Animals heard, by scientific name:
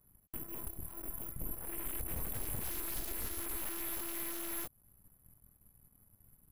Tibicinoides minuta